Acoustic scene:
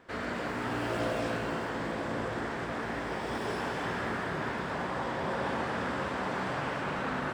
street